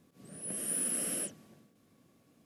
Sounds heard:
breathing, respiratory sounds